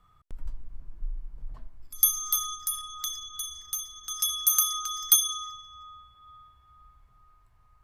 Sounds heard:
bell